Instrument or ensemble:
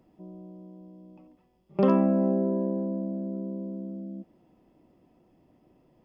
electric guitar